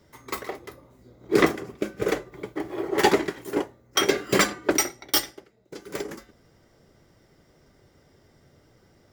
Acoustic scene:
kitchen